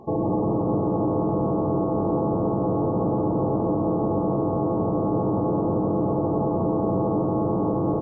BeeOne Loop 20130528-143208
Mad Loop made with our BeeOne software.
For Attributon use: "made with HSE BeeOne"
Request more specific loops (PM or e-mail)
electronic, ambient, experimental, background, loop